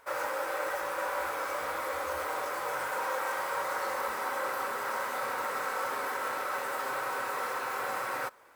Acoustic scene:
restroom